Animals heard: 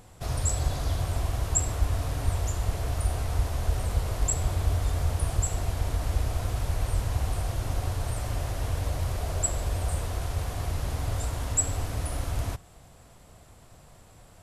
Black-capped Chickadee